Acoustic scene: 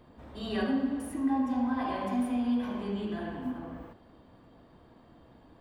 subway station